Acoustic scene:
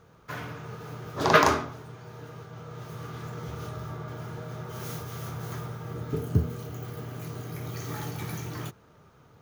restroom